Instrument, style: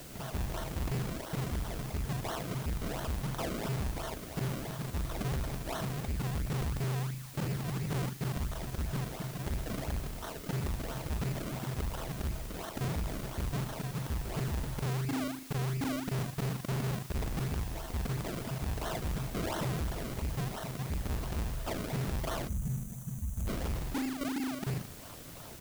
drum kit, afrocuban